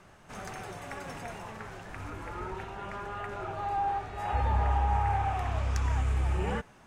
14shake it up01
Following a lead off home run, another home team batter gets a hit. There is low conversation among the crowd. This is followed by a promotion involving the crowd. Another batter is announced, and then a fan leads his own promotion, shouting "Everybody Hits"!
ambience, baseball, crowd, field-recording, league, minor